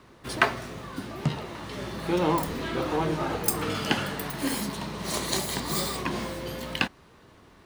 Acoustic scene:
restaurant